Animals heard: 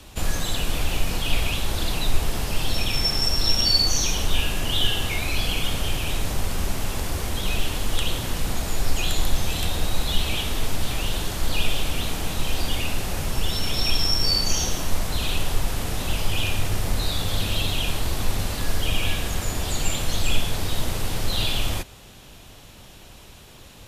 Black-throated Green Warbler, Blackburnian Warbler, Blue Jay, Eastern Wood pewee, Red-eyed Vireo, Scarlet Tanager